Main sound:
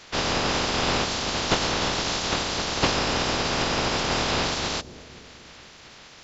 slide rail